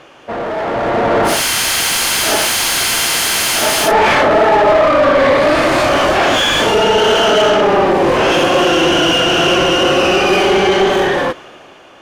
Edited version of one of my office recordings processed with Paul's Extreme Sound Stretch to create a ghostlike effect for horror and scifi (not syfy) purposes.
demonic, evil, ghost, haunting, paranormal, scary, spooky, stretch, texture, voice